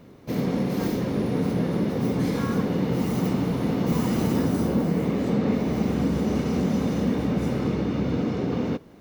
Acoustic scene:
subway